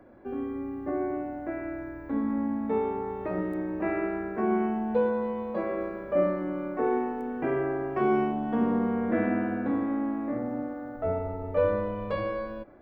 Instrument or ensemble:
solo piano